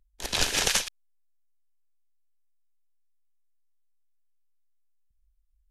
crumpled shit of paper with compressor and speed up effects
paper, shit